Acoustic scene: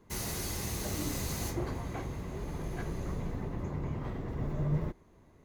bus